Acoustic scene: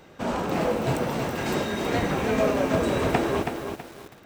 subway station